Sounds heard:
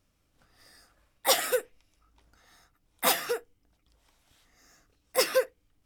cough, respiratory sounds